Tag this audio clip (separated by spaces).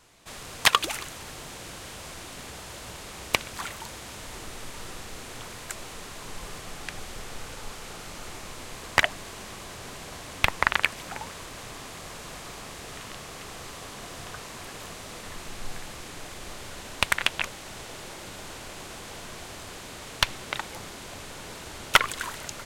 stone quarry waterfall near rocks falling smash